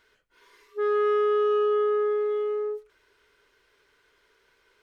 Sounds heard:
wind instrument and woodwind instrument, musical instrument, music